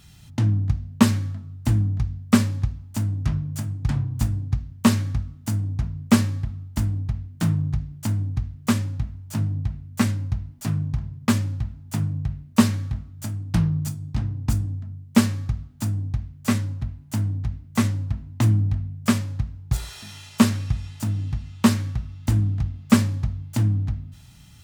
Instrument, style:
drum kit, rock